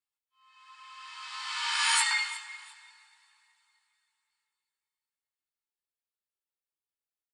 Transition M Acc
Short transition with metal stab
stab, transition